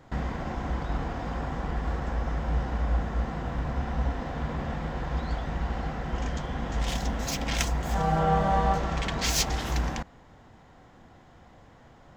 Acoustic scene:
residential area